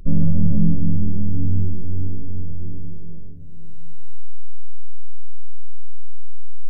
Deep House #1
Sine Chords in Serum